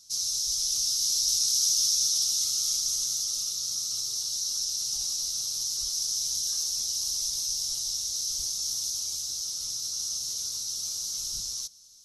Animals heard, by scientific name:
Magicicada cassini